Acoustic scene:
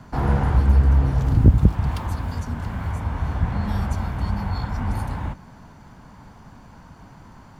car